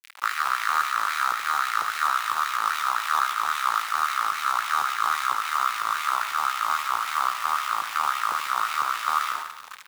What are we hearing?
calculus acid n kick 120bpm
more 120bpm beats and stuff i made from scratch in Live using midi instruments and the non sample based softsynth phoscyon to build up sounds from waves, then run them through compressors, distorters, destroyers, eqs, and textures.